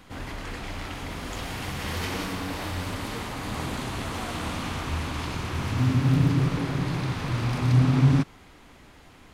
Berlin Street short car motor atmo
Car and motor.
Berlin, atmo, car, field-recording, motor, street